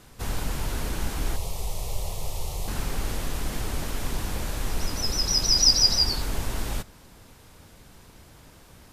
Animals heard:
Yellow-rumped Warbler